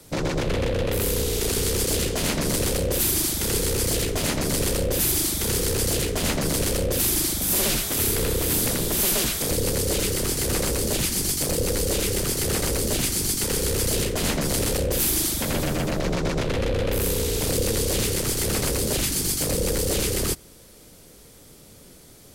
Right from the bowels of the cesspool behind your imaginary house in hell I bring you..... GoBliN DrUMz !!!